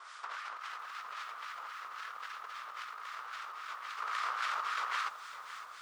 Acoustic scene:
restroom